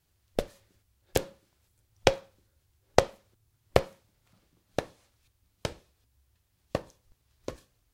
Close Combat Baseball Bat Head Hits Multiple
Multiple human head hits with a baseball bat.
baseball, bat, combat, fight, fighting, foley, fx, hit, sfx, sound, soundeffects, soundfx, studio